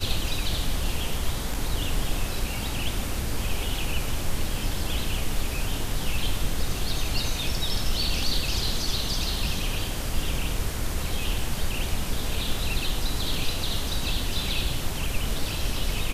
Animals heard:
Indigo Bunting, Ovenbird, Red-eyed Vireo